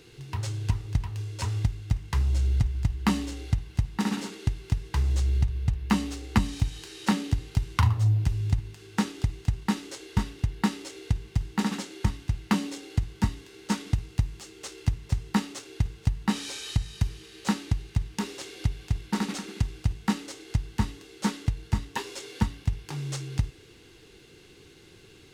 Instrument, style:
drum kit, latin